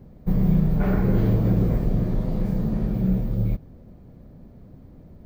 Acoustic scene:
elevator